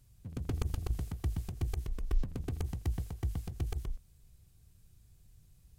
Raw Beat
A raw loop of a pretty heavy bassdrum with delay
beat, loop, percussion